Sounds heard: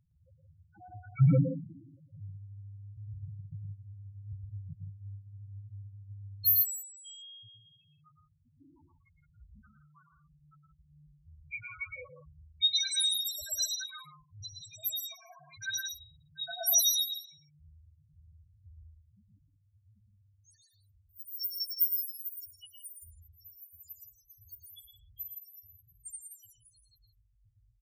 cutlery dishes, footsteps, keychain, microwave